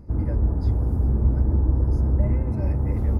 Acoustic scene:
car